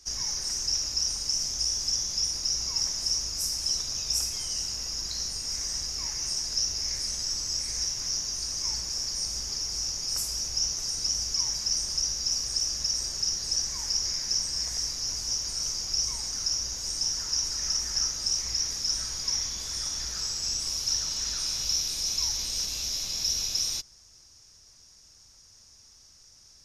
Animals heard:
Barred Forest-Falcon, Buff-throated Woodcreeper, Gray Antbird, Thrush-like Wren